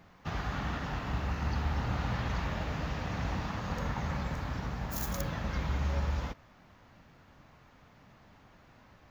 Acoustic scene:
residential area